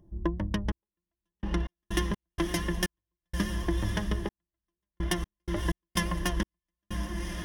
Loop created using Lokomotive VST from Arketype Instruments.